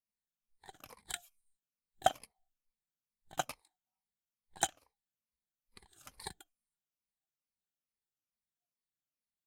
Dropping pencils into a soda can (with the top cut off)
Recorded with tascan DR40 (if anyone actually cares about that stuff)
can, drop, soda, aluminum, pencil